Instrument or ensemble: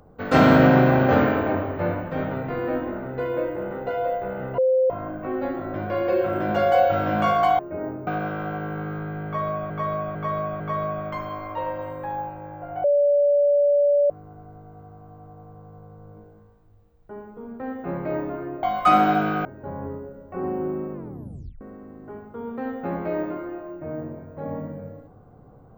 solo piano